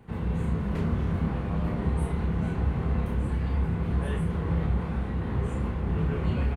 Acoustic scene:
subway